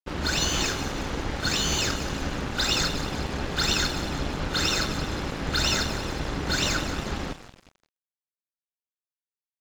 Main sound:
slide rail